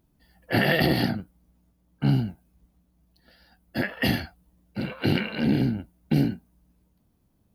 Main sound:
throat clearing